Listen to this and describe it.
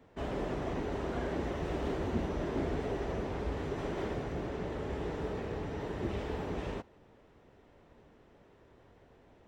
NYC Subway. A train express on northern Manhattan. 10 PM
Subway train off peak hours going Southbound on upper manhattan. Noisy car. A couple of stops. Some people chatter.